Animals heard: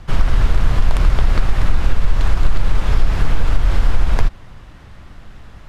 Pine Warbler